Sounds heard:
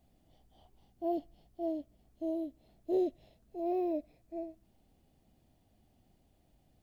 speech, human voice